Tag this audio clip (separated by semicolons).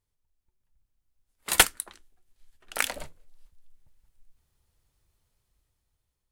hit; throw; garbage; opening; break; bin; bottle; coke; steel; cans; smash; metal; container; noise; rubbish; crash; industrial; tin; toss; can; water; pail; field-recording; trash; empty